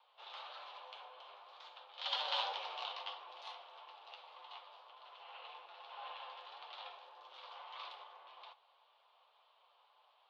Pitch, time stretch an Doppler processes plus re-verb, for the final job. Created for a live music based performance ("Els amants de Lilith" -Lídia Pujol 2007)
terror, chain